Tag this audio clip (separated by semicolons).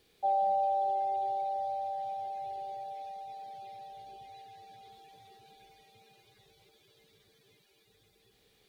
chords; lead; lead-guitar; distortion; distorted; guitar-chords; guitar; distorted-guitar